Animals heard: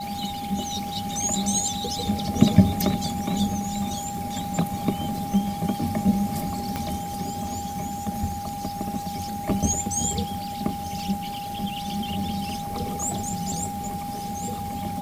Common Bulbul, Red-cheeked Cordonbleu